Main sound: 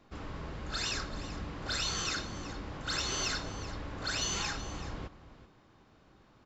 slide rail